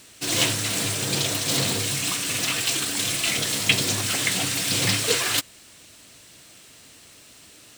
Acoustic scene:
kitchen